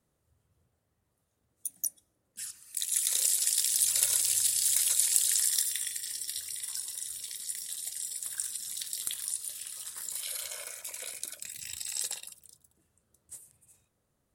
Hose water flowing. This sound could be used for manything from the sound of a garden hose to a stream.
field-recording, hose, ripple, splash, stream, water